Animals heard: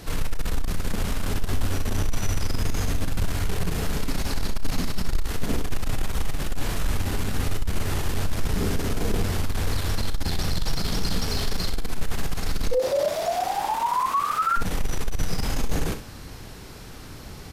Black-throated Green Warbler, Ovenbird, Swamp Sparrow